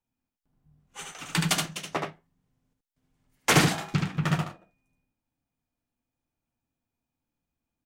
plastic small tools drop
Some small plastic tools being dropped on a wood floor.
Recorded with a Blue Yeti mic, using Audacity.